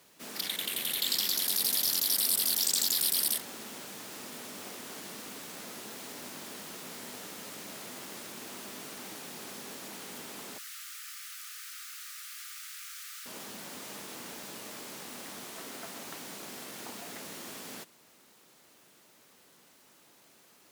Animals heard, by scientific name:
Chorthippus biguttulus